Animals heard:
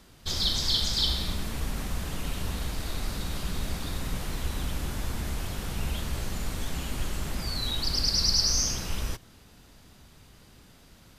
Black-throated Blue Warbler, Black-throated Green Warbler, Blackburnian Warbler, Ovenbird, Red-eyed Vireo